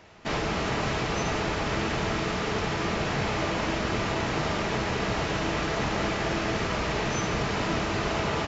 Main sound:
fan